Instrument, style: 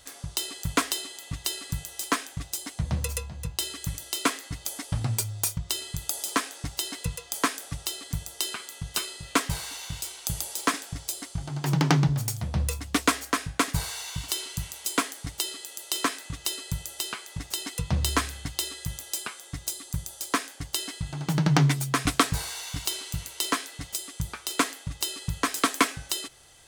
drum kit, latin